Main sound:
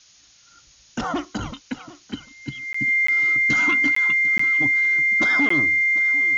cough